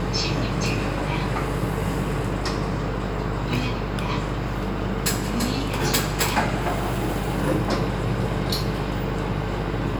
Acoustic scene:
elevator